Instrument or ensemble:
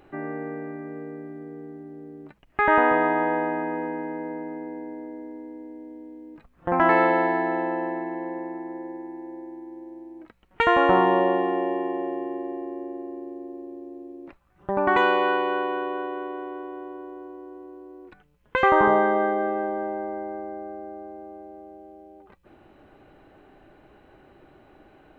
electric guitar